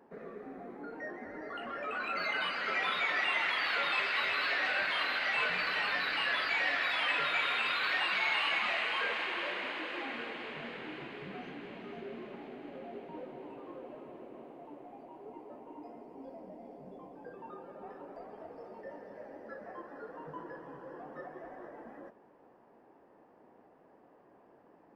Computer beeping atmosheric noise.
robot, Computer, beep